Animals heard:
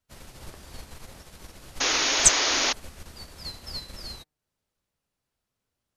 Rufous-capped Warbler, Rufous-collared Sparrow